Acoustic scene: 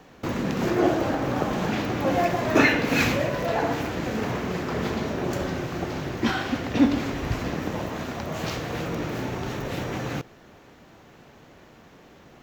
crowded indoor